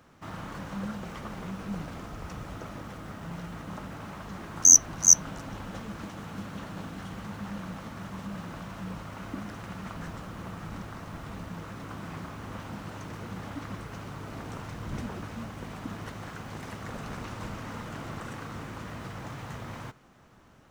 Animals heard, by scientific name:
Eumodicogryllus bordigalensis